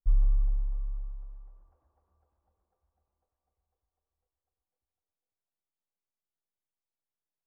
SD Low+Hi 07
Powerful sound of impact.
impact, sub, hit